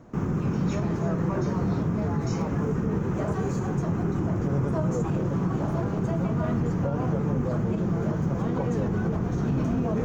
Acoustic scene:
subway